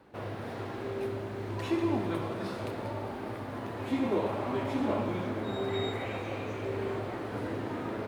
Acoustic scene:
subway station